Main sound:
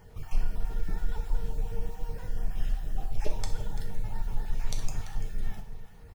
mosquito